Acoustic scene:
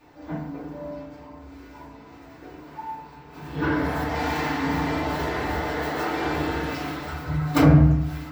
restroom